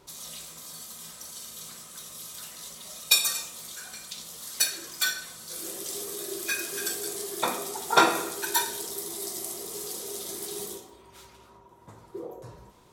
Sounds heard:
cutlery dishes, running water